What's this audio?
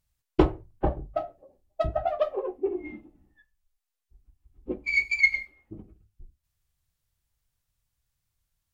Metal Door Squeaks
A mono recording of a woodstove door hinge squeaking, after 58 seconds the handle is forced to squeal.